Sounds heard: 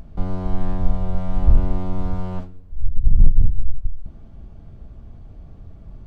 boat and water vehicle, vehicle